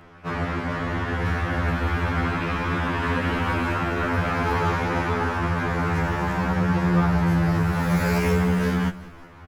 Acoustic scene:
street